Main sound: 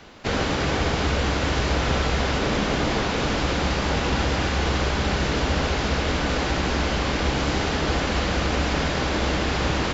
fan